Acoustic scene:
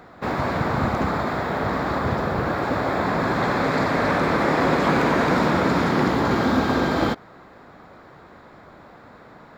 street